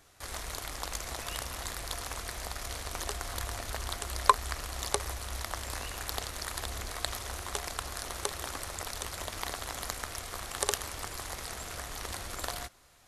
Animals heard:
Great Crested Flycatcher